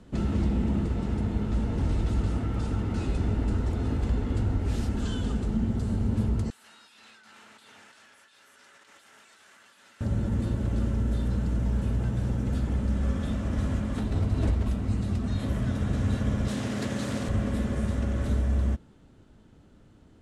INT. TOURIST BUS
The interior of a tourist bus driving down a highway. There a few bumps in the road.